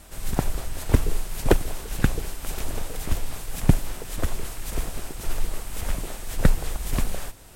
Gate to outdoor horse pen opens, footsteps, gate closes. Footsteps on grass and gravel